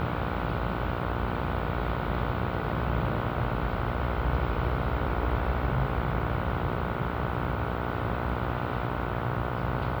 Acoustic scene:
residential area